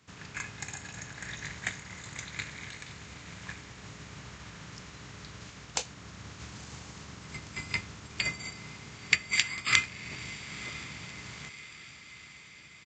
coffee serve01
Coffee is served from a coffee pot into a cup, then the cup is placed on a saucer.
Recorded with a Zoom H4n portable recorder. Edited a bit in Audacity to raise the level of the coffee pouring sound and lower the level of the saucer impact sound.
coffee, cup, kitchen, mug, pouring, saucer, serve, serving